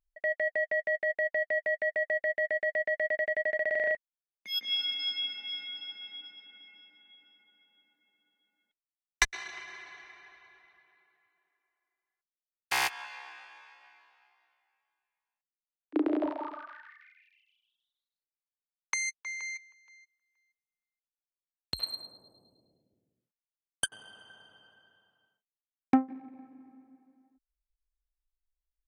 Digital UI Buttons Errors Switches Sounds (gs)
Set of digital electronic user interface (also errors and 1 count with acceleration) sounds, synthesized with synthesizer)